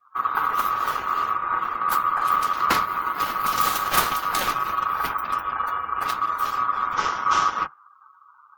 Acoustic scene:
elevator